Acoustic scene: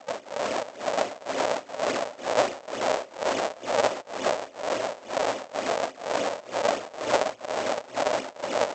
car